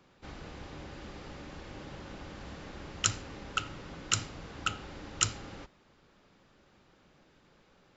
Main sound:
valve